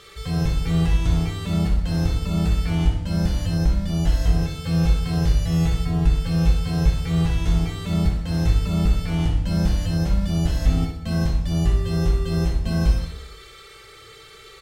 neon synth
beats, music, beepbox, synth, song, neon